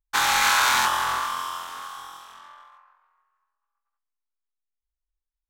FL studio 12
VSTI: 3x Osc-C3
Tone: C3
Tempo: 100
Maximus: mid-triggered gate
Reeverb: acoustic drums
Vocodex: old school
FL Filter: retro
F Fast Dist: the heat